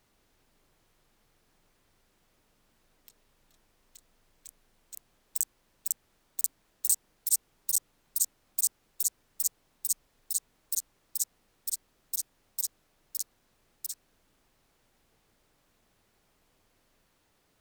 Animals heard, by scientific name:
Thyreonotus corsicus